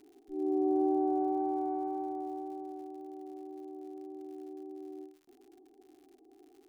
minimoog vibrating F#4
Short Minimoog slowly vibrating pad
short-pad, electronic, synth, pad